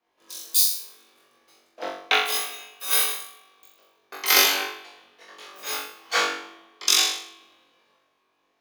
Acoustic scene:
kitchen